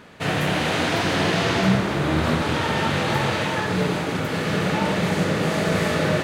three socooters passing by.
city, sevilla